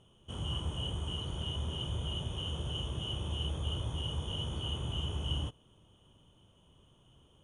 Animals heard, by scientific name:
Oecanthus fultoni